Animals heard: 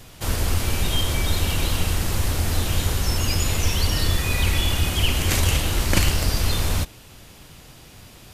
Brown Creeper, Hermit Thrush, Red-eyed Vireo